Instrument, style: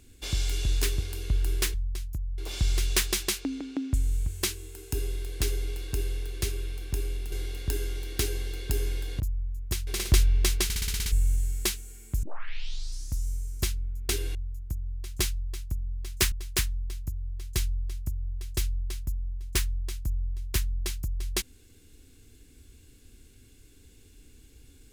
drum kit, rock